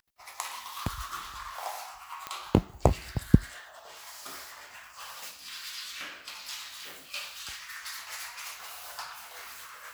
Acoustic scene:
restroom